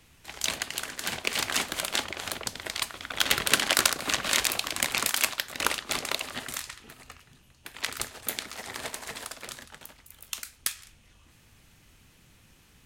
the sound of a cat food bag and then when pouring the food on a plastic plate